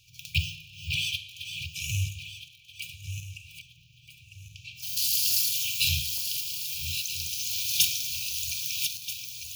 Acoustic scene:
restroom